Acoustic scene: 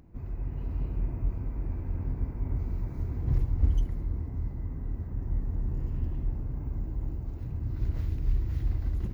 car